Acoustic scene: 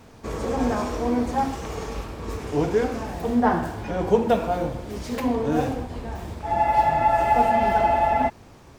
subway station